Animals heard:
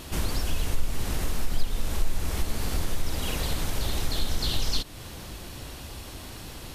Ovenbird, Red-eyed Vireo